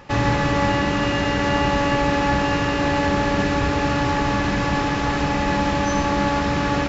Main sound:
fan